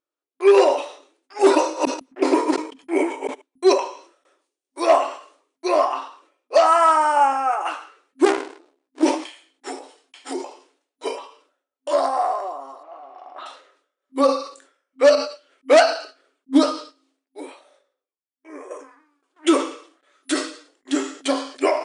(Male) Grunts and Yells
hy-ya, male, yell, scream, yells, grunt, man, anime, grunts, oof